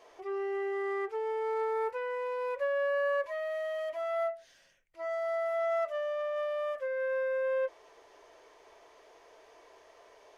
Flute - E natural minor - bad-tempo-staccato
Part of the Good-sounds dataset of monophonic instrumental sounds.
instrument::flute
note::E
good-sounds-id::7013
mode::natural minor
Intentionally played as an example of bad-tempo-staccato